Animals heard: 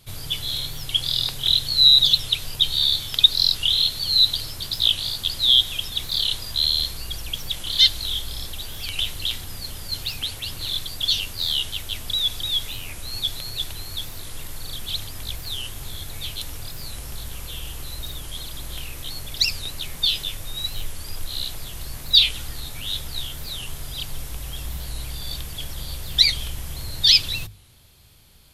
Eurasian Skylark, Hawaii Amakihi